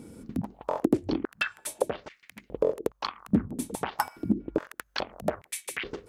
slugs on the train
machines, industrial, techno, minimal